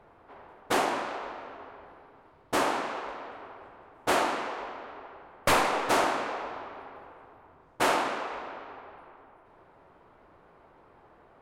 Indoor Guns
Indoor Ranch sound. TEXAS GUNS.